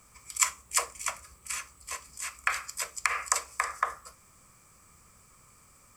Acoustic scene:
kitchen